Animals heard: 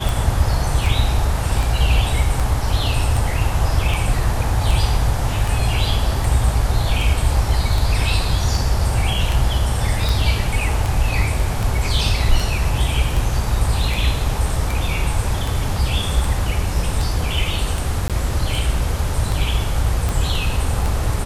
Common Yellowthroat, Gray Catbird, Red-eyed Vireo